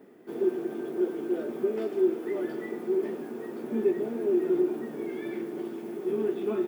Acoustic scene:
park